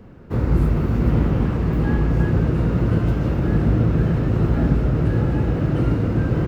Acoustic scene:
subway